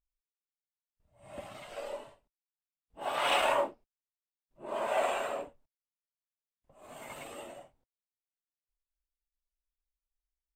sliding glass on wood
Glass slidind on a wooden table.
move, sliding